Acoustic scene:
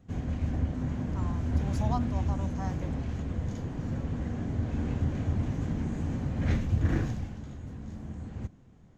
bus